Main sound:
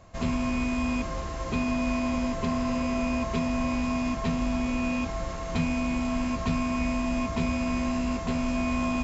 slide rail